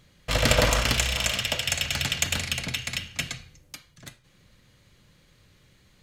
CREAK HINGE CREEPY
It can be used for machinery or opening things.